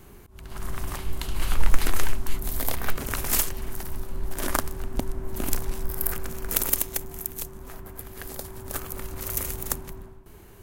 field notes, sounds of metal crashes
ambient, beating, experimentation, industrial, metal